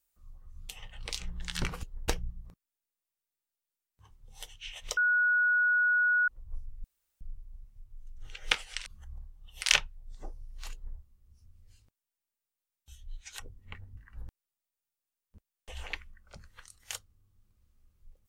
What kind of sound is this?
Turning plastic sheet 1
Turning plastic pages.
{"fr":"Tourner des pages plastifiées 2","desc":"Manipulation de pages plastiques.","tags":"plastique plastifée page feuille feuillet"}
plastic, fold, pages